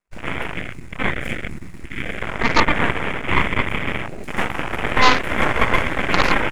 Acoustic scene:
subway station